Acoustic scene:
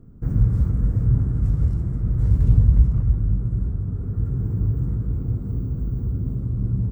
car